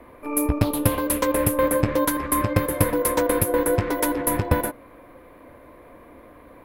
Video Game 7
Electronic music dance track made from individually crafted non sample based synths.
sync, tv, griffin, Video, Danny, Game, producer, loop, electronic, music, free